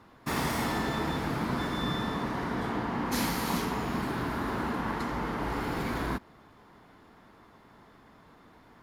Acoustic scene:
residential area